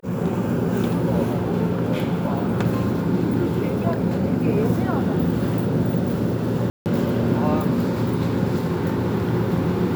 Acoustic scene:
subway